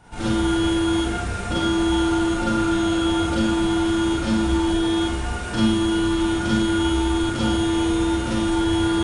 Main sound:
slide rail